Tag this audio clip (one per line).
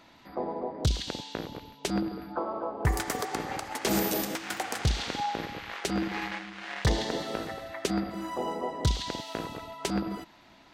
Dance
EDM
Electronic
Glitch
Music